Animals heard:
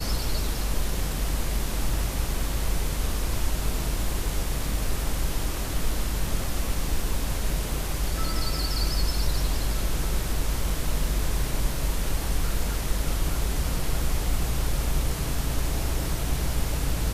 Yellow-rumped Warbler